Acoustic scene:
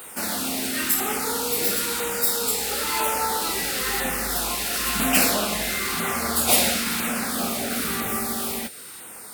cafe